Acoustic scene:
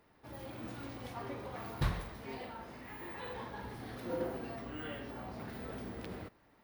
cafe